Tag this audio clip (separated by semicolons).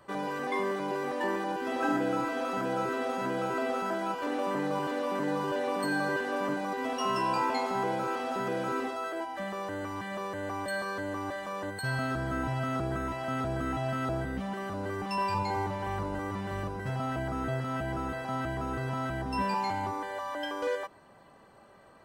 alien; android; artificial; automation; bionic; computer; computerorgasm; cyborg; data; droid; electronic; gadget; galaxy; game; intelligent; interface; mechanical; robot; robotic; space; spacehip; spaceship; speech; talk; voice; widget; word